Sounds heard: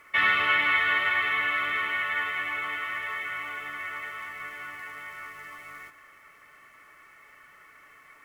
musical instrument, music